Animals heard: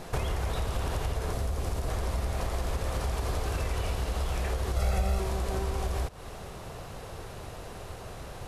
American Robin